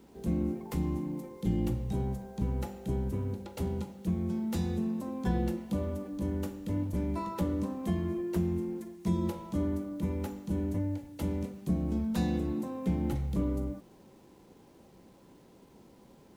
Relaxing Music
Genre: Jazz?
Track: 62/100